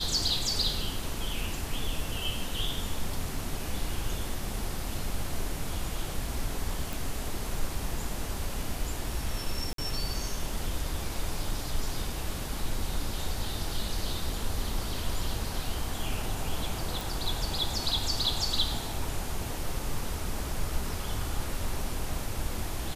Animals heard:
Black-throated Green Warbler, Ovenbird, Red-eyed Vireo, Scarlet Tanager